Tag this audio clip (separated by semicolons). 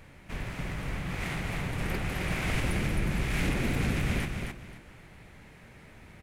canvas; field-recording; gale; rain; squall; storm; tent; weather; wind